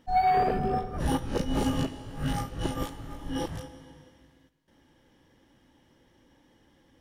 Futuristic organic effect (53)
Futuristic organic effect,sound design elements.
Effects recorded from the field of the ZOOM H6 recorder,and microphone Oktava MK-012-01,and then processed.
Sound composed of several layers, and then processed with different effect plug-ins in: Cakewalk by BandLab, Pro Tools First.
I use software to produce effects:
Ableton Live
VCV RACK 0.6.0
Pro Tools First
glitch, cinematic, abstract, morph, transition, transformer, hit, opening, moves, dark, stinger, destruction, metallic, game, organic, futuristic, drone, impact, woosh, transformation, noise